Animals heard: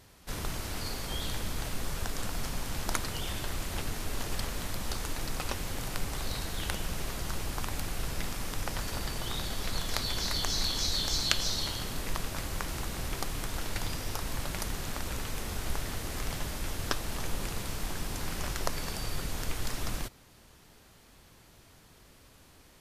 Black-throated Green Warbler, Blue-headed Vireo, Ovenbird